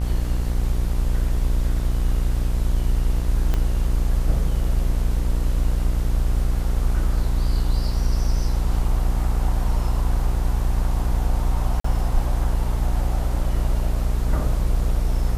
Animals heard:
Northern Parula